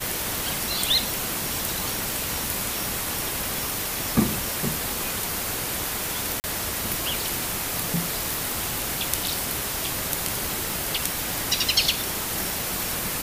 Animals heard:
Mariqua Sunbird, Scarlet-chested Sunbird